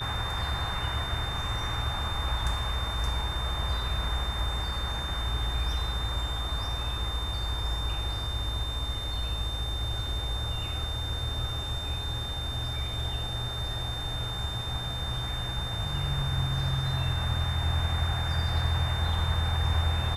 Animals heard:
Gray Catbird